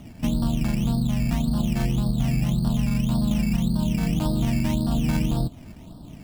A rhythm midi made at the keyboard then processed through the DN-e1 virtual synthesizer in MAGIX Music Maker daw.
beat, happy, experimental, rhythmic, upbeat, electronic, rhythm, synth, attention-getting, synthesizer, dance, atmosphere, electro, loop, pad, processed, fast, bpm